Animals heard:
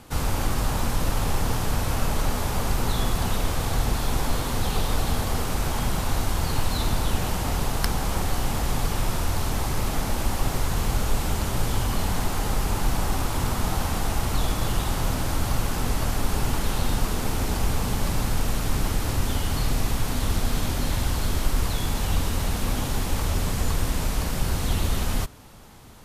Blue-headed Vireo, Ovenbird